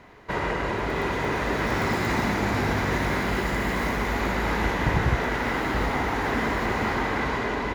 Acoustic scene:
street